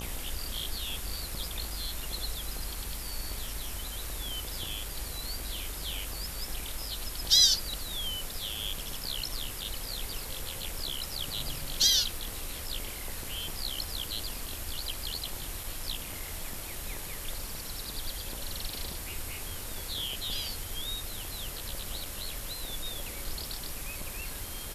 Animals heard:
Eurasian Skylark, Hawaii Amakihi